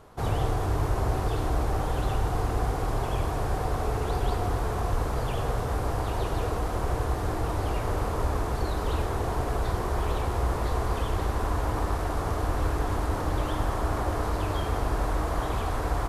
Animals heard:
Red-eyed Vireo